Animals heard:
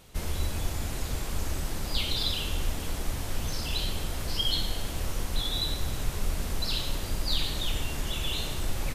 Blackburnian Warbler, Blue-headed Vireo, Hermit Thrush, Red-eyed Vireo